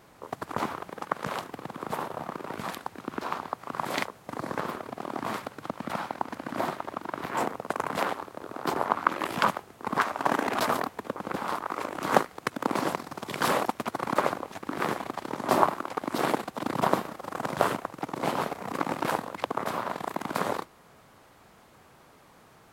Steps In Snow 2 - Schritte Im Schnee 2
Steps on icy snow, very crunchy.
Sounds also very interesting using a flanger :)